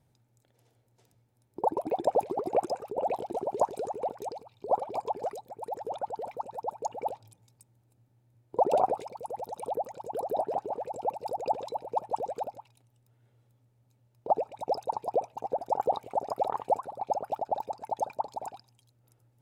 water blups
babbling, gurgle, liquid